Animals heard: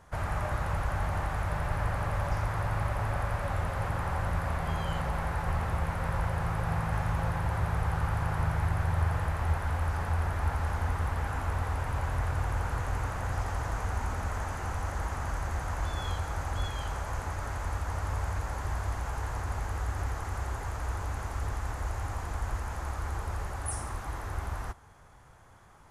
Blue Jay